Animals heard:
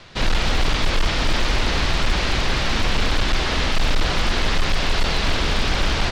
Hawaii Amakihi